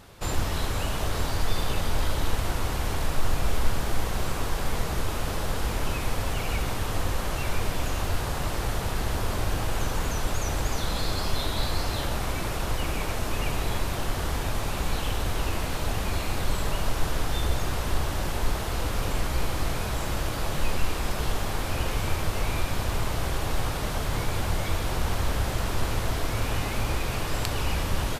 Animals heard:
American Robin, Black-and-white Warbler, Cedar Waxwing, Common Yellowthroat, Eastern Wood pewee, Tufted Titmouse